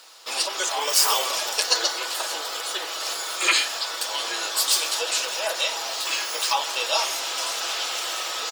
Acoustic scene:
crowded indoor